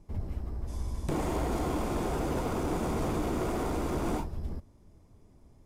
recording of a propane torch.
it puts out some propane, lights, and shuts off